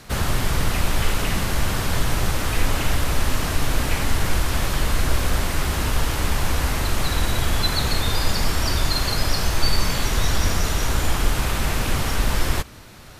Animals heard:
Hermit Thrush, Winter Wren